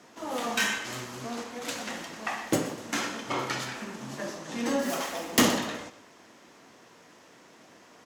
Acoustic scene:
crowded indoor